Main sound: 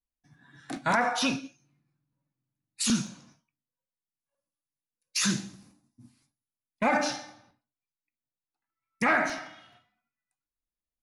sniff